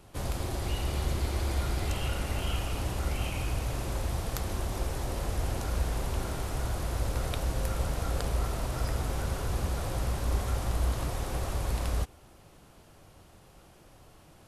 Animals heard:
Great Crested Flycatcher